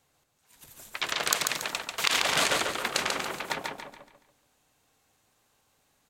14.1Opening paper bag
Sound of shoping in litle store. ( crackles....)
Czech, Shoping, Panska, Pansk, CZ